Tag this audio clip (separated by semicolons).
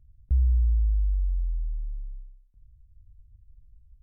Bass; Bomb; Boom; Explosion; Low